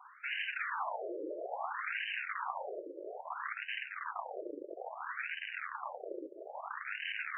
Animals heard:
Black-throated Green Warbler